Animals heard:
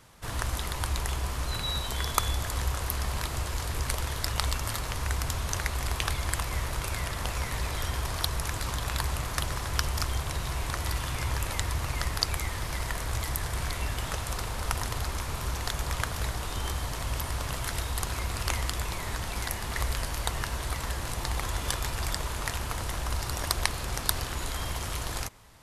Black-capped Chickadee, Northern Cardinal